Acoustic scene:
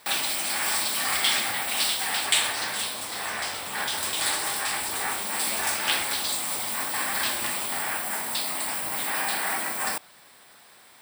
restroom